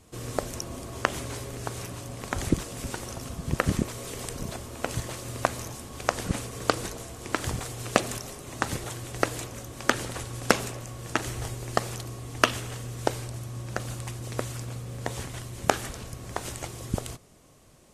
The sound of footsteps walking up and down a hallway. Perfect for a horror film if you prefer.
Recorded with an Android MyTouch 4G LG-C800.